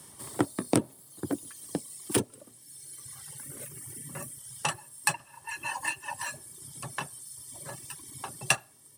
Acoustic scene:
kitchen